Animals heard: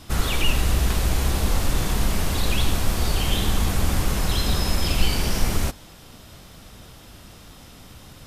Black-throated Green Warbler, Red-eyed Vireo